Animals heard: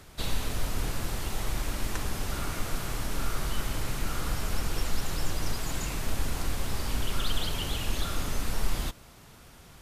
American Crow, Blackburnian Warbler, Purple Finch, Red-eyed Vireo